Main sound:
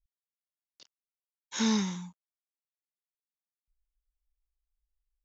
sigh